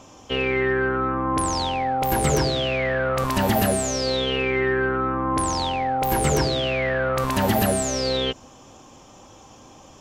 Short piece of music thought as an intro to a space series, animation or media project
ambience, atmosphere, music, sci